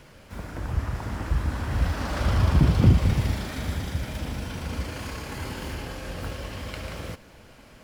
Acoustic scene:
residential area